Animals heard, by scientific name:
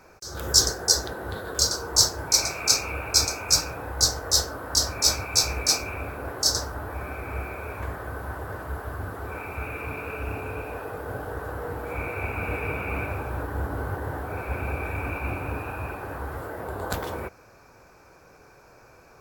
Magicicada septendecula